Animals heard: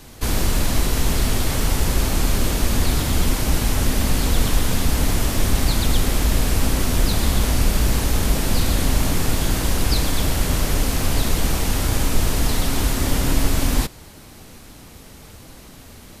American Goldfinch